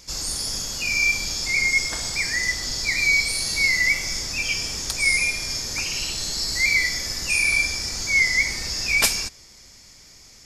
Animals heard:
Hauxwell's Thrush, Long-billed Woodcreeper, unidentified bird